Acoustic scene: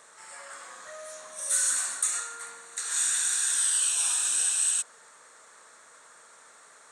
cafe